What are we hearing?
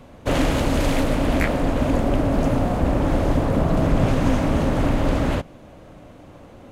City River - Ambience (night) | Stereo MS
atmosphere, background-sound, noise, river, urban, ms, waves, atmo, stereo, atmos, ambient, field-recording, general-noise, ambiance, bit, ambience, night, city, soundscape, 24, dogs, background